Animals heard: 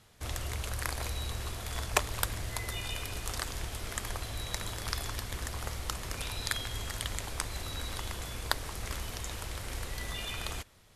Black-capped Chickadee, Wood Thrush